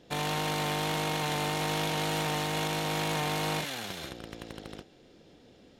Sounds of a gasoline-powered hedge trimmer I recorded for a short film. I used the first take, so here is the second.
Start, idle, run, idle, run, idle, run while cutting, shut off.